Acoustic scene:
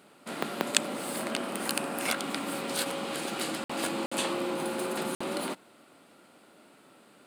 subway